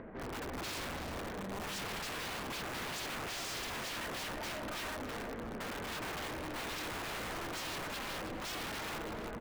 female voice selling lottery tickets in Sierpes St, Seville. Recorded with Olympus LS10, with internal mics. This sound was registered during the filming of the documentary entitled 'El caracol y el laberinto' (The Snail and the labyrinth), directed by Wilson Osorio for Minimal Films